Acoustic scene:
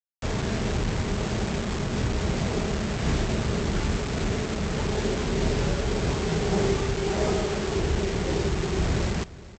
subway